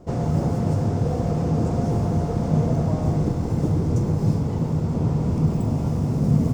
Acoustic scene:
subway